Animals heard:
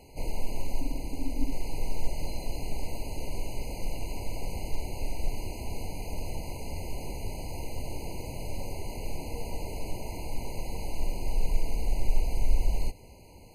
Black-throated Green Warbler